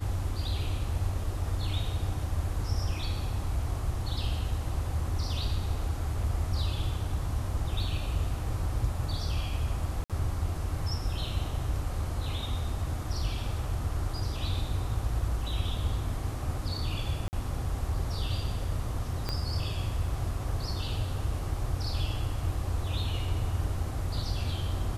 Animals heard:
Red-eyed Vireo